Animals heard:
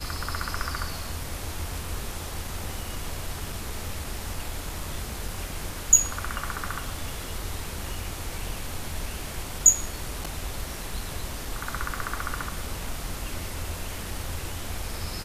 Northern Flicker, Orange-crowned Warbler, Pacific-slope Flycatcher